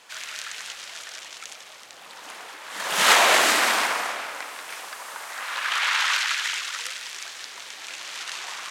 Sea Water on pebbles
Close-up recording of the peculiar sound made by water washing the pebbles on the beach of Etrétat (Northern France).
sea, beach, pebbles, water, seashore, field-recording